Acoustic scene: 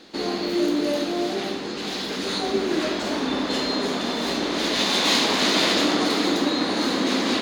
restaurant